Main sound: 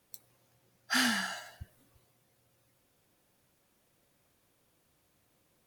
sigh